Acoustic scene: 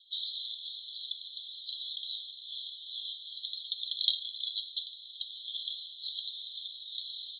crowded indoor